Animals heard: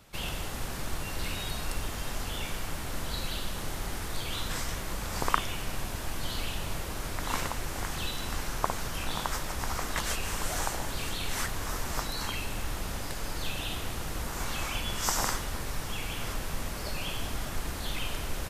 Hermit Thrush, Red-eyed Vireo